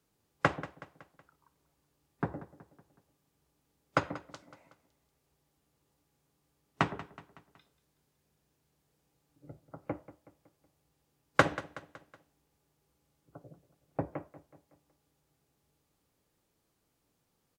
Setting Down Cup
Putting down a ceramic cup on a hard surface.